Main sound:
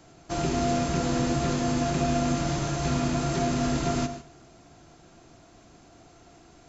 slide rail